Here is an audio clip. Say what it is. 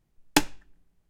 egg being broken